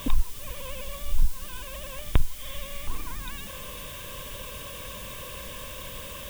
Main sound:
mosquito